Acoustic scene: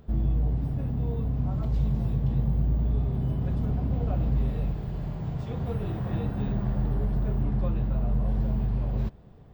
bus